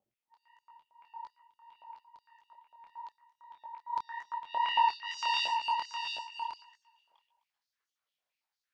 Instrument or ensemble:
accordion